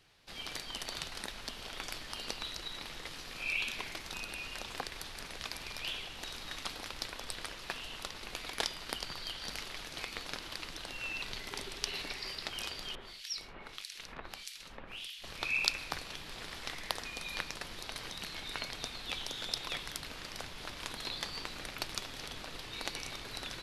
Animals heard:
Apapane, Hawaii Akepa, Iiwi, Omao